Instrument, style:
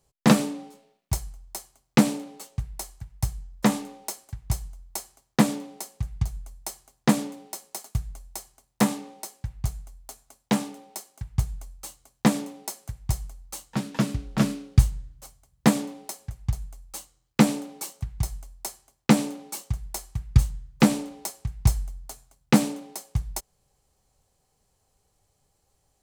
drum kit, rock